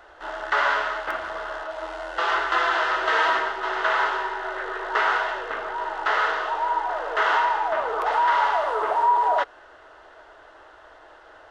A sound that can be used for a getaway scene.